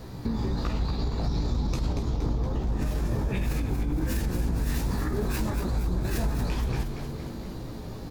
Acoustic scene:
park